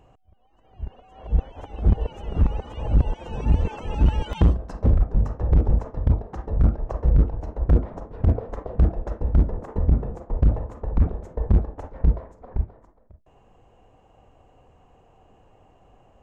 I recorded myself beat boxing and added like 90+ effects so now it sounds weird. It was also used to make "alien song" a sound from the pack.